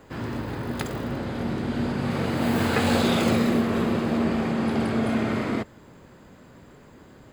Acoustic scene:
street